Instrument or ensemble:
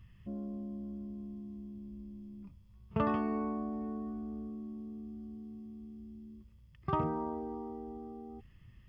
electric guitar